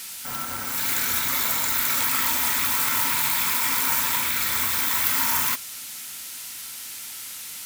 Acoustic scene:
restroom